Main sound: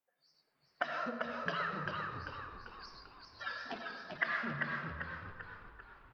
cough